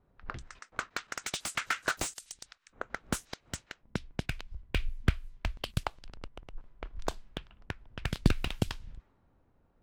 knuckle cracks
Various hand,fingers,back and foot cracks.
knuckles, cracking, knuckle-cracking